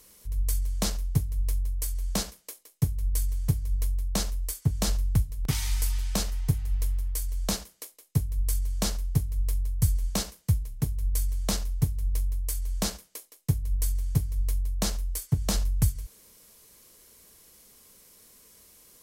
HH loop 90bpm
hip hop drum loop by Voodoom Prod created with Logic Pro
hiphop, beat, loop